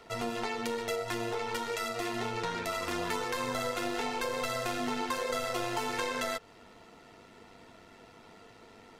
key loop 135
electronic, loop, riff, synth, hook